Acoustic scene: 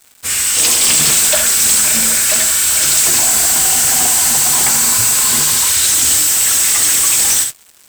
kitchen